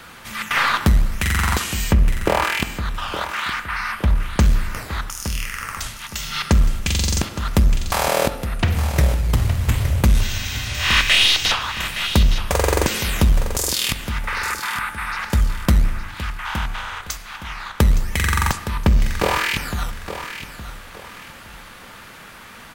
Glitch Drum loop 9g - 8 bars 85 bpm
Loop without tail so you can loop it and cut as much as you want.